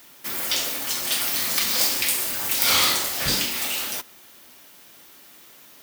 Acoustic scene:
restroom